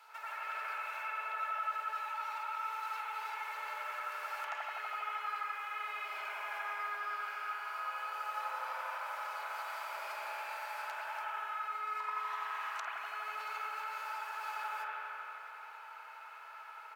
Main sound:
mosquito